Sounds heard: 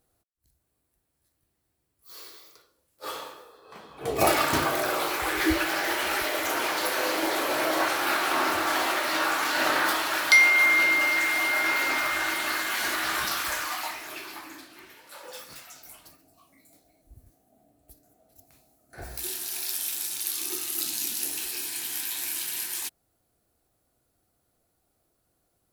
phone ringing, running water, toilet flushing